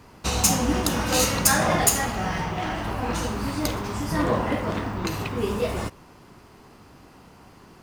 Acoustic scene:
restaurant